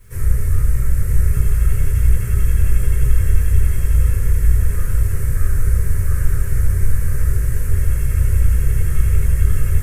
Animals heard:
American Crow, Red-breasted Nuthatch